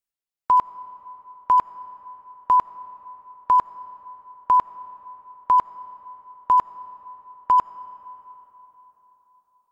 Sound before old film.
Edited with Audacity.